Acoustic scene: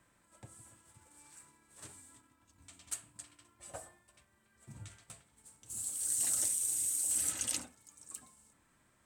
kitchen